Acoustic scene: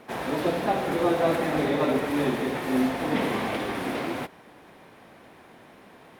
subway station